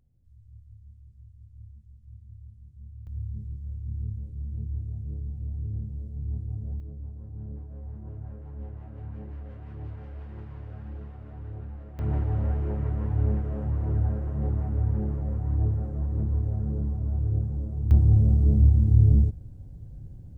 sci-fi drone ambience
Drone ambience music created for various purposes created by using a synthesizer and recorded with Magix studio.